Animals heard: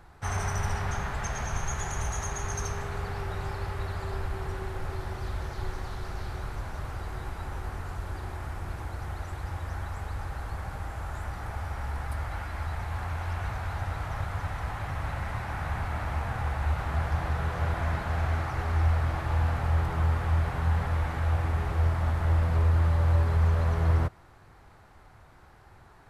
Common Yellowthroat, Downy Woodpecker, Ovenbird